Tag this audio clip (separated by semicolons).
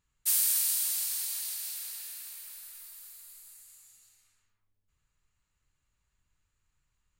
tools; r26